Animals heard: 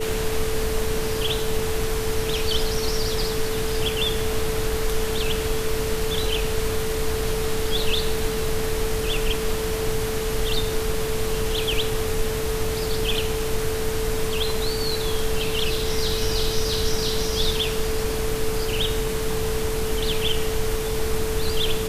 Chestnut-sided Warbler, Eastern Wood pewee, Ovenbird, Red-eyed Vireo